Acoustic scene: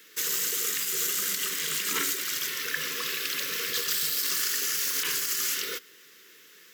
restroom